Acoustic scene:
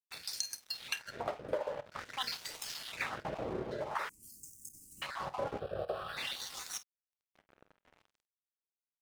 restaurant